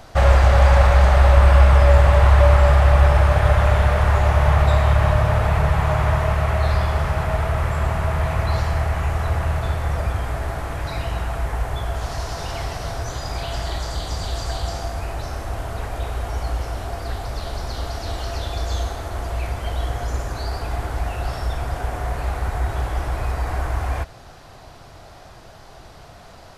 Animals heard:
Gray Catbird, Ovenbird